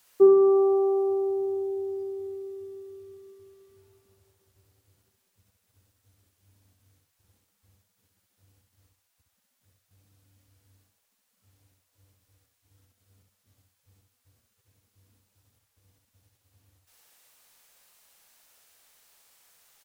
Single note 12th fret E (1st) string natural harmonic. If there are any errors or faults that you can find, please tell me so I can fix it.